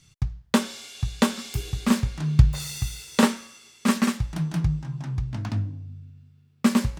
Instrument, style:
drum kit, rock